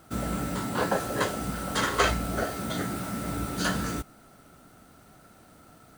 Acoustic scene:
kitchen